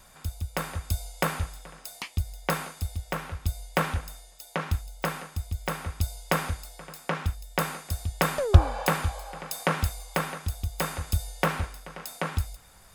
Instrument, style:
drum kit, afrobeat